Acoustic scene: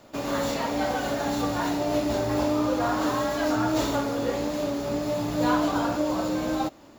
cafe